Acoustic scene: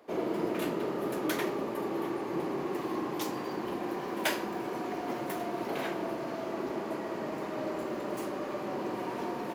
subway